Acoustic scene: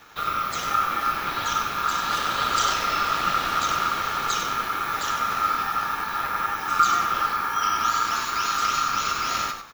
park